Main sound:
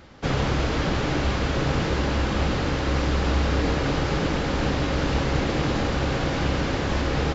fan